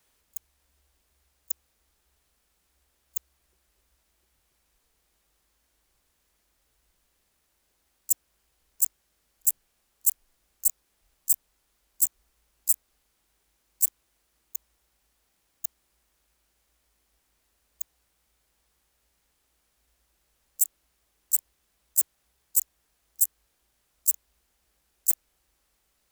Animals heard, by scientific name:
Eupholidoptera schmidti